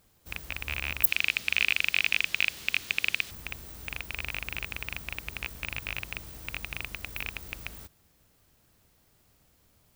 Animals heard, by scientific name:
Poecilimon ornatus